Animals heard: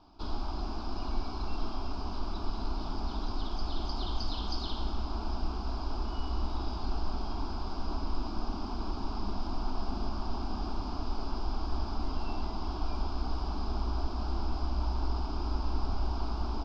Hermit Thrush, Ovenbird, Red Crossbill